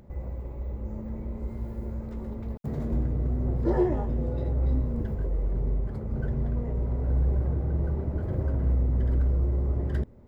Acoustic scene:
bus